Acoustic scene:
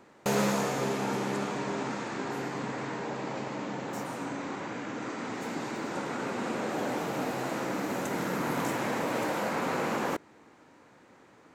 street